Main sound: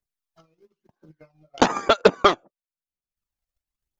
cough